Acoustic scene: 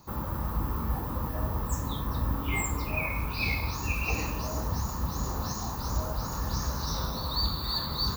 park